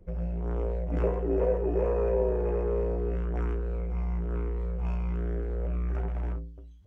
This recording was taken with a Rode NT4 mic and with a Didge of mine in the key of B from northern Queensland (Kuranda).